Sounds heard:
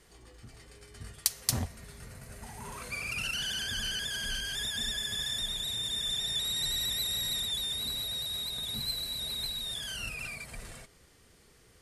hiss